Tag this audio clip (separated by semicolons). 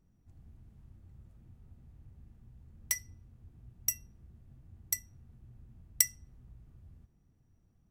tap; fork; glass